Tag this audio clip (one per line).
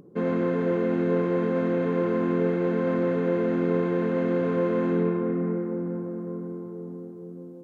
test
synth
sound
vst
loop